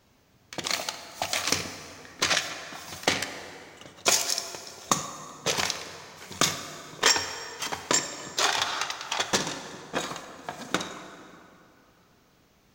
Opening and Closing Small Plastic Drawers with small components 2
Opening and Closing Small Plastic Drawers with small components
Drawers, Opening, small, components, Closing